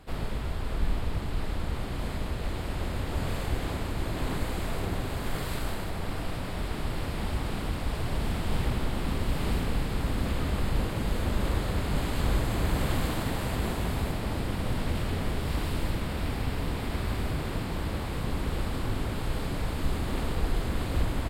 porto 22-05-14 waves during a storm, wind on sand beach
Breaking waves in a stormy day with wind, sand beach